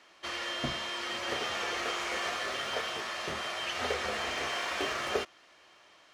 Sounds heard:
vacuum cleaner